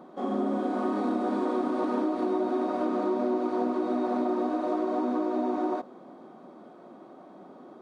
Choir Background Music
Genre: Choir
Trying the Jon Meyer Choir Library.
music, guitar, synth, relax, meditation, choir, background